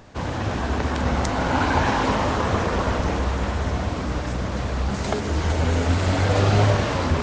street poeple ambient sound
ambient, people, street